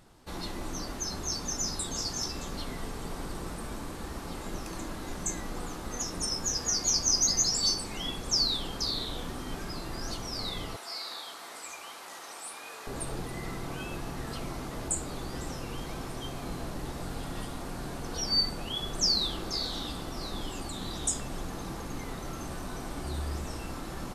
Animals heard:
Rufous-collared Sparrow, Slate-throated Redstart